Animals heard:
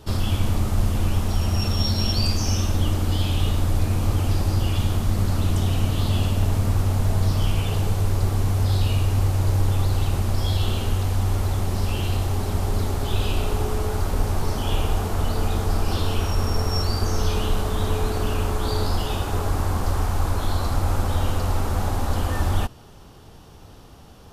Black-throated Green Warbler, Red-eyed Vireo